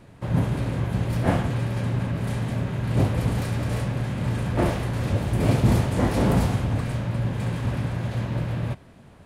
suburban train 1
Moscow region suburban train. Old wagon interior.
electric-train, field-recording, passenger, rail, rail-way, railway, train, transport, travel, wagon